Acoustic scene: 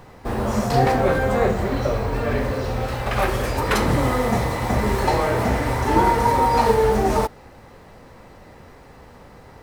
cafe